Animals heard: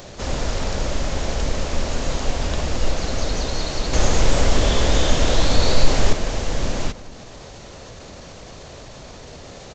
Black-throated Blue Warbler, Nashville Warbler